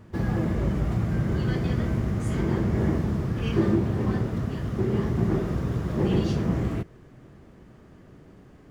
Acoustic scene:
subway